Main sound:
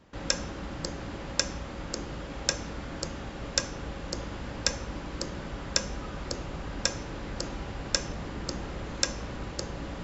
valve